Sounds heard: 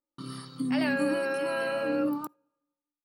speech, human voice